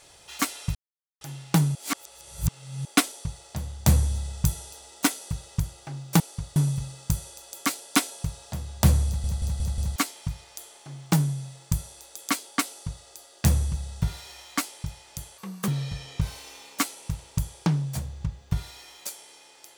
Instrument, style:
drum kit, soul